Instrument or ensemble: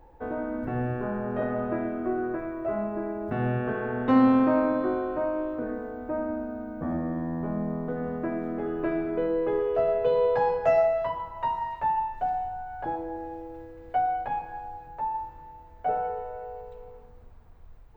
solo piano